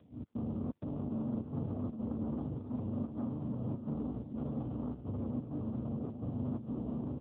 pad gas05
guess what? gas fashioned pad nr.05...